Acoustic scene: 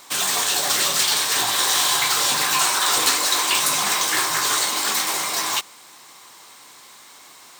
restroom